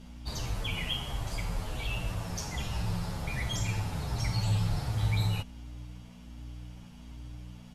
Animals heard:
Gray Catbird